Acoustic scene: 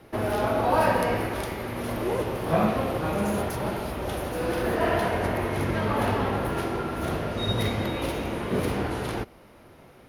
subway station